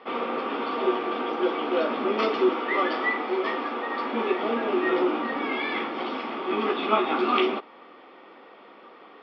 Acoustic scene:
park